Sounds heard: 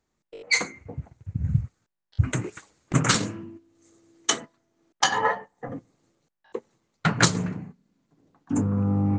cutlery dishes, door open close, microwave